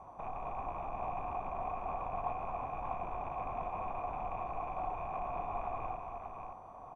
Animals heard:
Black-throated Green Warbler, Dark-eyed Junco